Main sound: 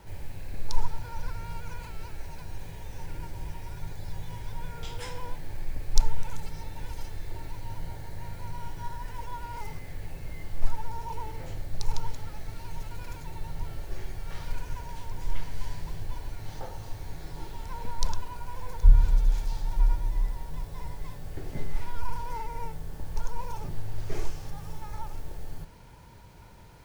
mosquito